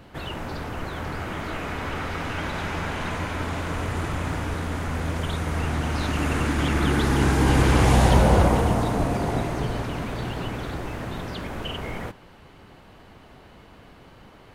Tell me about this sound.
A car passing on a dirt road in the woods with a river close by and birds chirping